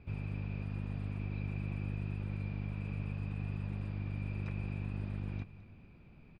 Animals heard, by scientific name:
Eugryllodes pipiens